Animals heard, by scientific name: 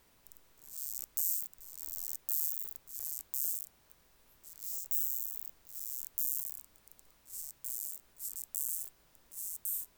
Uromenus elegans